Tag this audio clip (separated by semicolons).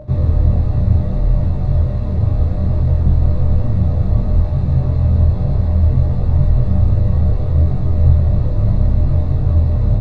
atmosphere; engineroom; background